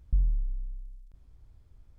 kick boom1
I recorded these sounds with my Korg Monotribe. I found it can produce some seriously awesome percussion sounds, most cool of them being kick drums.
bd, boom, drum, low, monotribe, percussion